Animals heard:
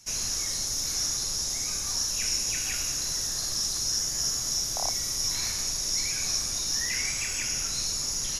Buff-breasted Wren, Hauxwell's Thrush